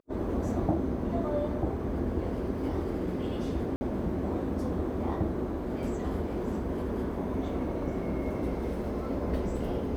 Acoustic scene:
subway